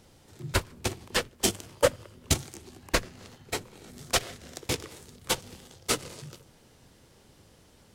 Walking on small gravel stones
foley, Gravel, slow, small